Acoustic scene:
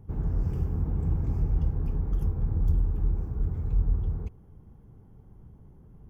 car